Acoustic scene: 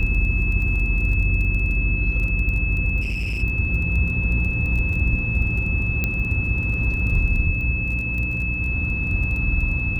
car